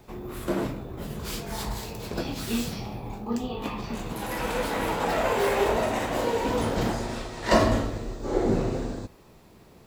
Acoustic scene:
elevator